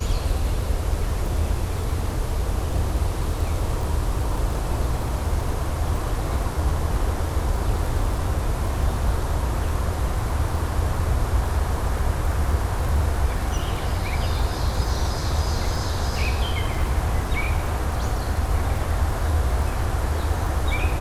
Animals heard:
Gray Catbird, Ovenbird